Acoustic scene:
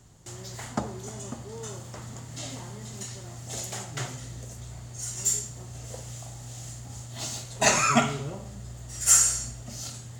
restaurant